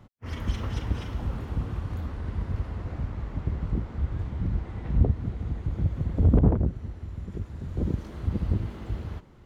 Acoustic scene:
residential area